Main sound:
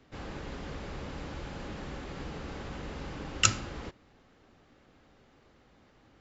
valve